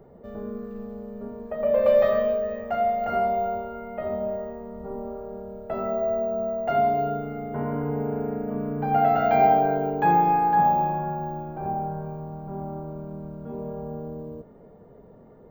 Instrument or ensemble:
solo piano